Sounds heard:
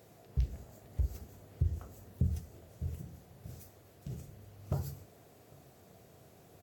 footsteps